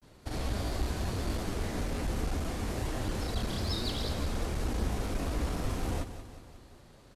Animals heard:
Common Yellowthroat